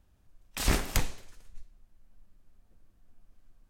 openning an automatic umbrella sound
openning-umbrella, raincoat, umbrella